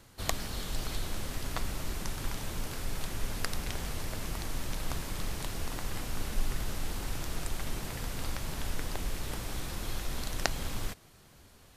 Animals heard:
Ovenbird